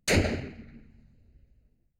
Shooting Sounds 037
gameaudio, futuristic, laser